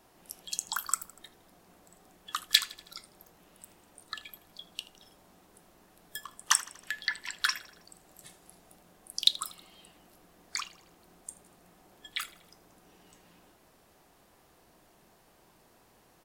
gentle spashes
Gently splashing water around in a shallow ceramic dish as if rinsing something off
Recorded on a CAD U37 microphone into Audacity. July 2018
ceramic, dish, foley, liquid, rinse, splash, splish, wash, water